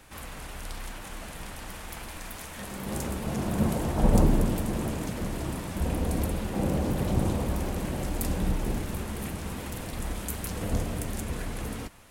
rain near1
near rain record session